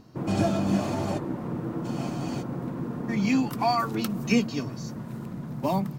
Radio Dial Tuning
Tuning my radio dial while driving. February 22, 3:00 PM.
Car, Channels, Dial, Driving, Field-Recording, Flipping, FM, Interior, Listen, Music, Noise, Radio, Station, Tune, Tuning